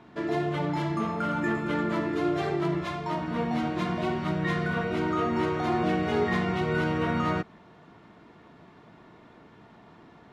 Epic song
epic, organ, string, synthesizer